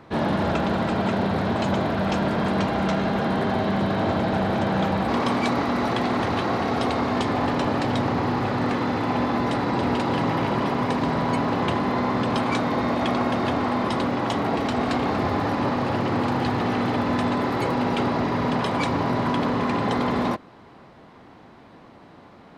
FX Tank Mix 1 Speeds-1234
mixture of mechanical sounds. motors clicks and squeaks.
inspired by military tank
motorized, machine, tank, mechanical, squeaky, rolling